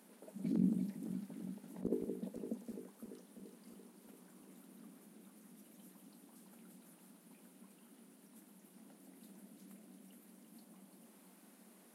Thunderstorm, light rain
Taken from the Intro of my last music release "Healing Thunder"
thunder, rain, thunderstorm, rainstorm, storm, nature, lightning, field-recording, weather